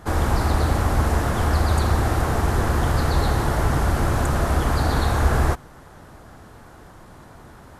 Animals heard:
American Goldfinch